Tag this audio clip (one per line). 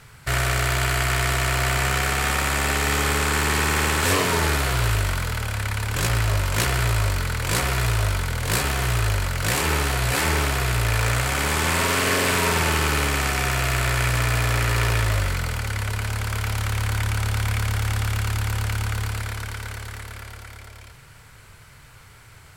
aaa
diesel
vw
car